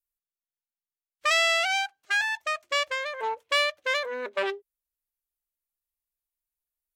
Another simple lick in Am @ 105 bpm